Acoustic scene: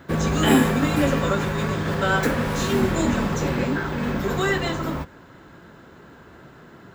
bus